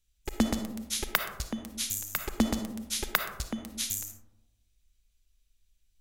aisha glitch perc 120bpm
Some glitchy percussion I made using Ableton Live.